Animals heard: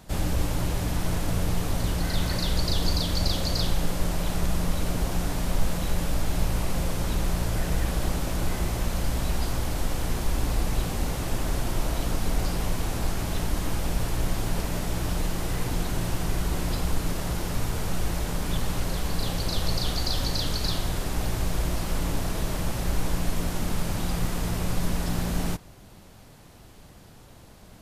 Ovenbird